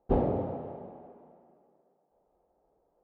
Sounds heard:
fireworks, explosion